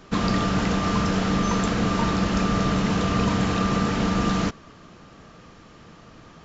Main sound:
pump